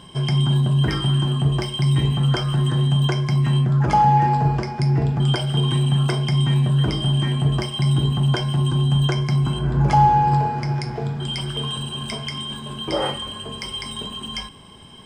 Mridangam and morsing in an ambient soundscape
This is a recording made in a rehearsal session for an electroacoustic orchestra. Morsing (A jaw-harp like instrument used in Carnatic music) and Mridangam are heard against the backdrop of an ambient sound scape.
percussion, drum, geo-ip, morsing, electro-acoustic, ambient, mridangam, indian